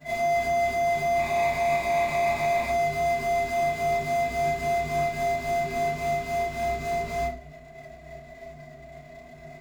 Singing Bowl 3 (small)/ Klangschale 3
Just a simple, clear singing bowl :)